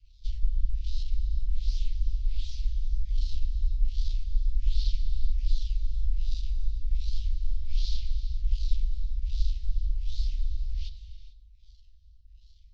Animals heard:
Black-throated Green Warbler, Hermit Thrush, Ovenbird